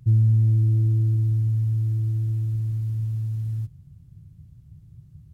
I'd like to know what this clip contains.
Tape Bass 11
Lo-fi tape samples at your disposal.
bass, collab-2, Jordan-Mills, lo-fi, lofi, mojomills, tape, vintage